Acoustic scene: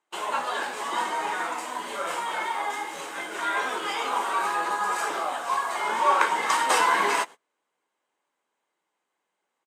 restaurant